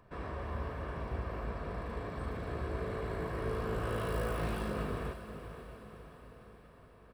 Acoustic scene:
residential area